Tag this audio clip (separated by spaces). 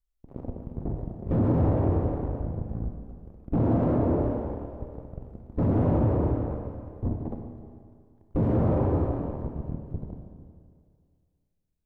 cinematic impact distortion bang horror percussion trashed strike processed explosion pop smack sci-fi drop pow boom shield saturated hit scary percussive industrial